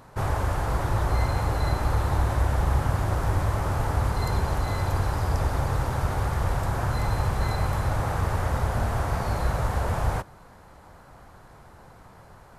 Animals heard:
Blue Jay